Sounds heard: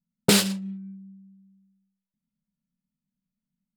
snare drum, drum, percussion, musical instrument, music